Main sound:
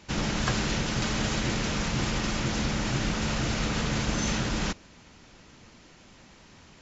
valve